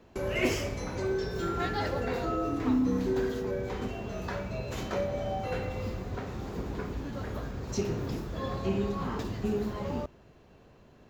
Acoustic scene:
subway station